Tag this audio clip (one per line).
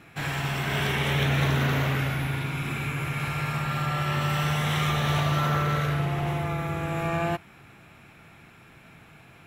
pass
snowmobiles
by
distant